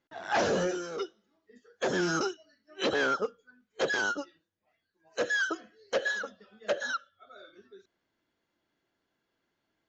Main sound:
cough